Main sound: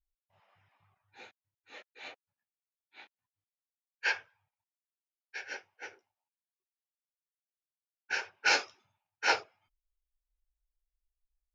sniff